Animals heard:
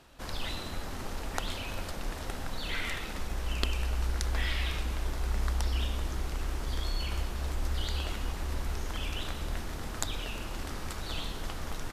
Red-eyed Vireo, Unknown Mammal